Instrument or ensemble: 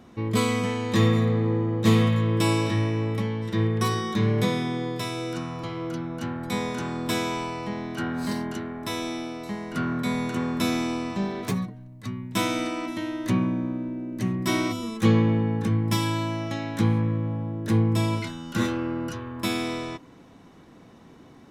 acoustic guitar